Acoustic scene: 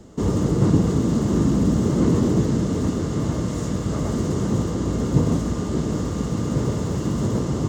subway